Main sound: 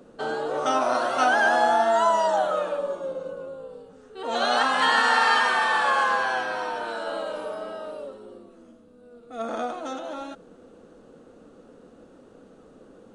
crying